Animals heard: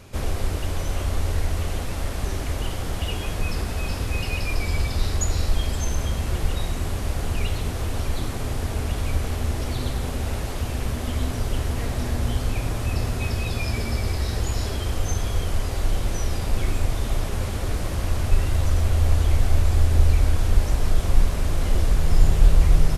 Song Sparrow